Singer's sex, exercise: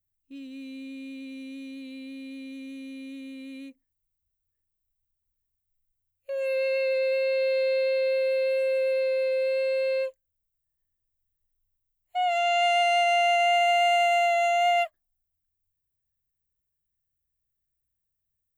female, long tones